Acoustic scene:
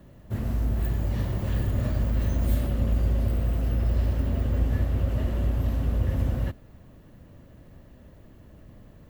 bus